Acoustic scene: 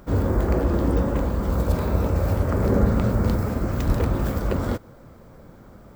park